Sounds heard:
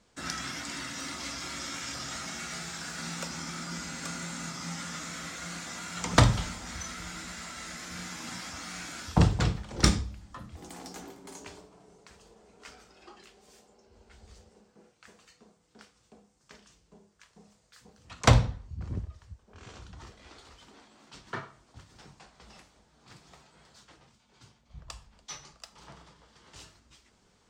door open close, footsteps, light switch, running water